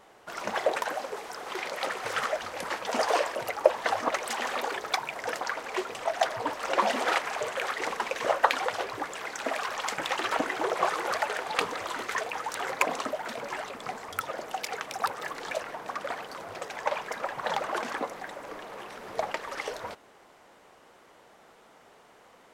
Lake Waves 2
A stereo field-recording of gentle waves on a lake shore. Recorded on the lee side of the lake on a dry stone wall which enters the lake. Reminiscent of being in a boat. Zoom H2 rear on-board mics.
field-recording, lake, lap, lapping, llyn-gwynant, shore, splash, stereo, tranquil, water, waves, xy